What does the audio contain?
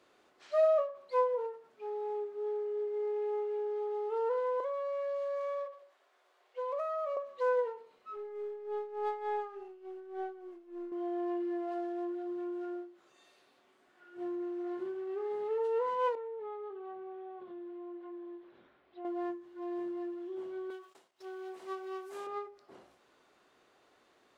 I recorded this Indian bamboo flute as a part of a sound check.
bamboo, flute, india